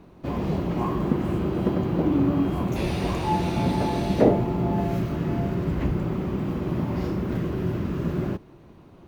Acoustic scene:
subway